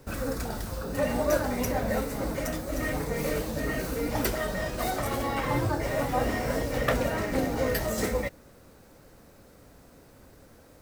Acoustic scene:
crowded indoor